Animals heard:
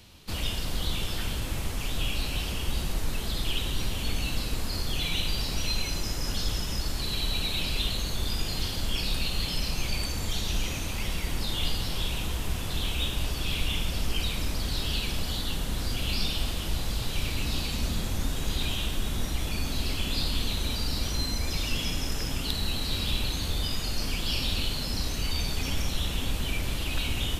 Black-and-white Warbler, Eastern Wood pewee, Ovenbird, Red-eyed Vireo, Rose-breasted Grosbeak, Winter Wren